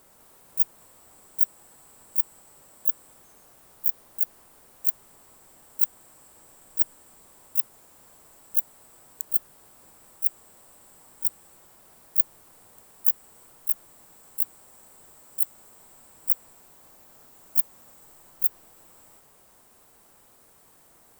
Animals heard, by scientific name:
Pholidoptera griseoaptera